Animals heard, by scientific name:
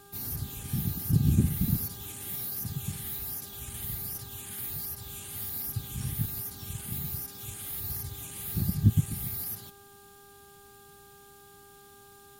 Stenobothrus lineatus